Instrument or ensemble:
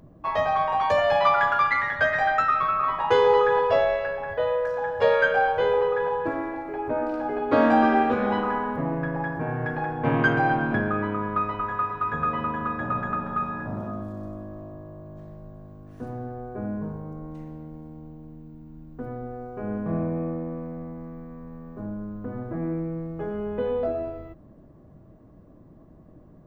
solo piano